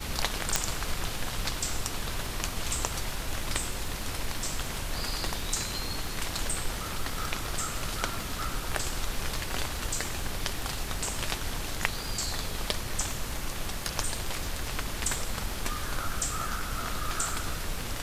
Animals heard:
American Crow, Eastern Wood pewee